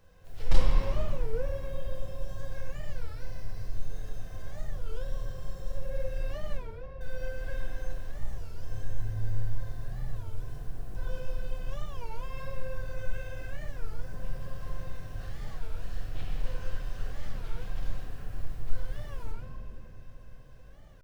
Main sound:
mosquito